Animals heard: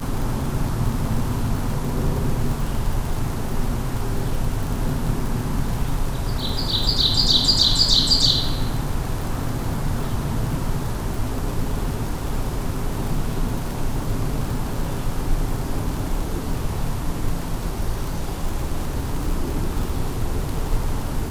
Ovenbird